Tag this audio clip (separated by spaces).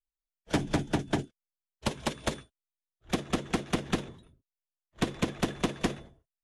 arms army attack bomb charge defense explosive game grenade gun military missile projectile shooting suppression tactical technology turret weapon